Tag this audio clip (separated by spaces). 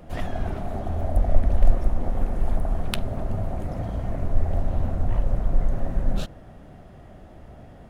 water city river